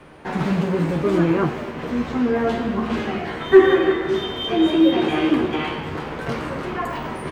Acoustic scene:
subway station